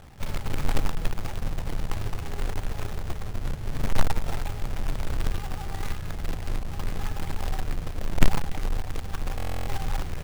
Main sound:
mosquito